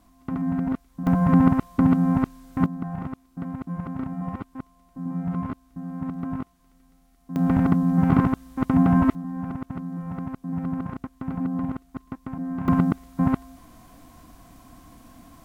Rhodes piano and granular synthesis set to "freeze" mode.